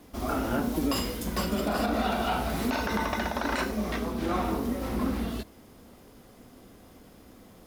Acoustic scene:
restaurant